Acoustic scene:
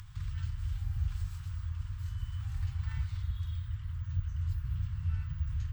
bus